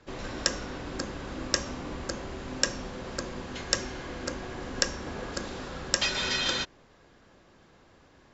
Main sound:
valve